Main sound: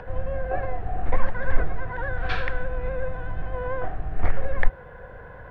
mosquito